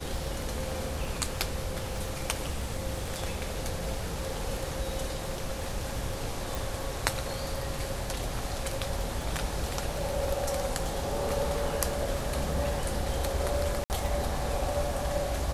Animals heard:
unidentified bird